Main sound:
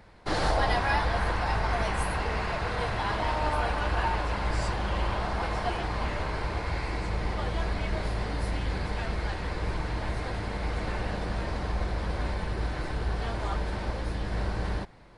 speech